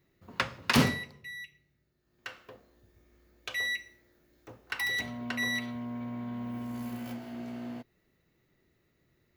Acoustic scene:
kitchen